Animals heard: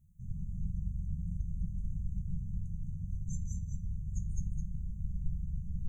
Iiwi, Omao